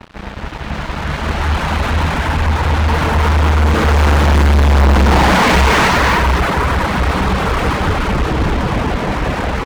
Car Passby's on wet road.
Recorded with Sound Devices 722 and Sennheiser MKH20/30 in MS.
Converted to XY.